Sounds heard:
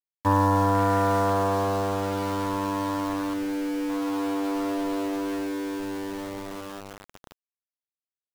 piano, keyboard (musical), musical instrument, music